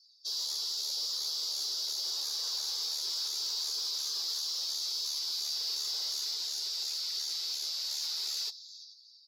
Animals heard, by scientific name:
Megatibicen pronotalis